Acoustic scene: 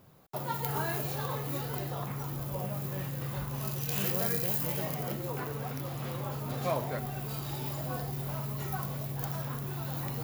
restaurant